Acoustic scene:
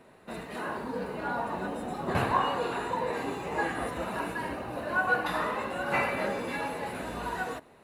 cafe